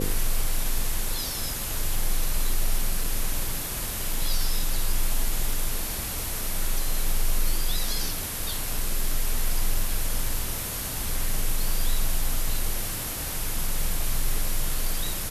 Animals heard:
Hawaii Amakihi